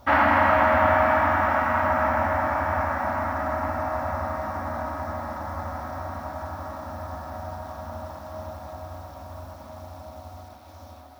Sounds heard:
gong, percussion, musical instrument, music